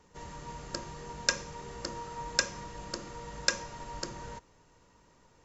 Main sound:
valve